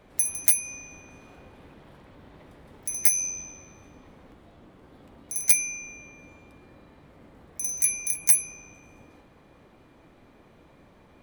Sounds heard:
bicycle bell, alarm, bicycle, vehicle, bell